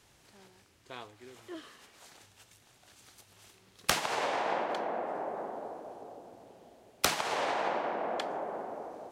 AR15 Outdoor Echo
Colt AR-15, .223 caliber rifle, fired outside. Recorded on a Cannon T4i. Some camera lens noise
M16, colt, echo, outdoors, outside, rifle, shooting, shot, weapon